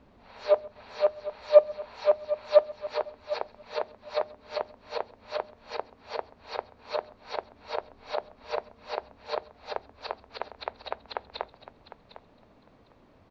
Shortwave radio static & beeps
Scrolling through various shortwave frequencies, caught a tone that slowly turned into a beep with rising tempo.
Radio used was a Grundig Yacht Boy 207 with a broken antenna, recorded on a Tascam DR-05x.